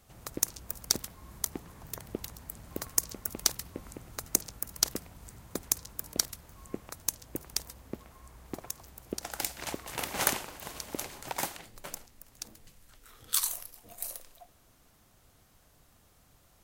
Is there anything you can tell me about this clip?
SonicPostcard WB Emma
Here's the SonicPostcard from Emma, all sounds recorded and composition made by Emma from Wispelbergschool Ghent Belgium